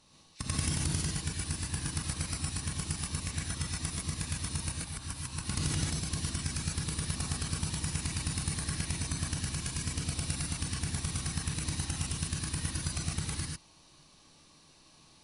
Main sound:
jackhammer